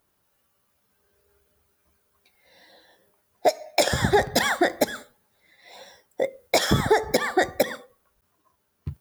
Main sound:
cough